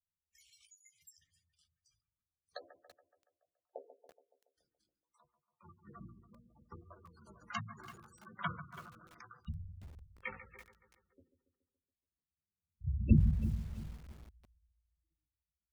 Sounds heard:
door open close, keychain, light switch